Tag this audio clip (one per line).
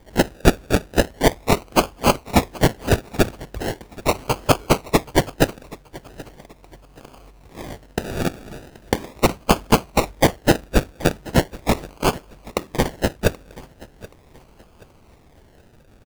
Primo
EM172
vegetables
LM49990
chef